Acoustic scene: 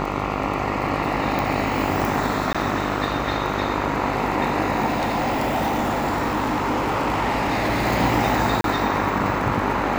street